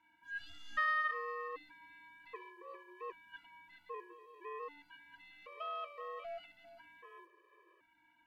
irish folk riff
Folk riff played by me, mixed with Audacity